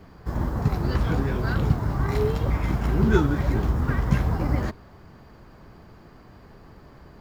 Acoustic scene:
residential area